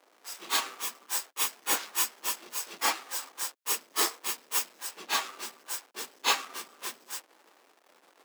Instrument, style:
drum kit, rock